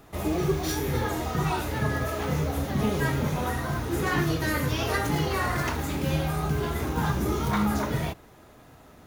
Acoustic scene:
cafe